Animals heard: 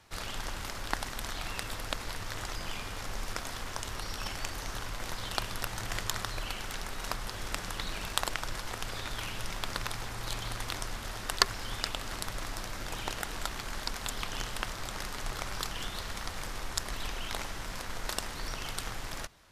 Black-throated Green Warbler, Red-eyed Vireo